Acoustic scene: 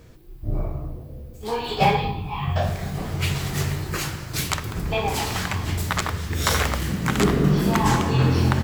elevator